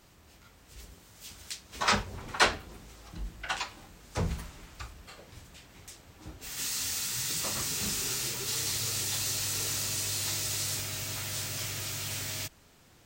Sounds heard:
door open close, footsteps, running water